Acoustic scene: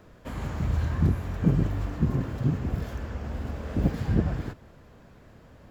street